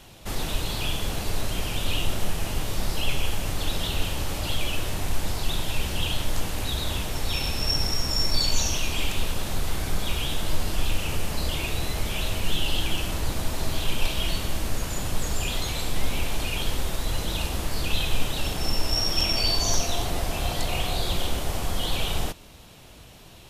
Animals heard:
Black-throated Green Warbler, Blackburnian Warbler, Eastern Wood pewee, Red-eyed Vireo, Tufted Titmouse